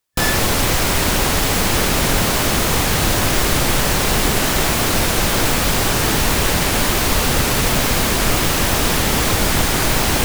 Gate Squeak 03
Gate Squeaking, Variation 3 of 3.
close, door, gate, house, metal, open, squeak